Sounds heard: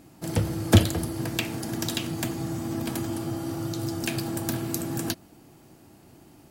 microwave, running water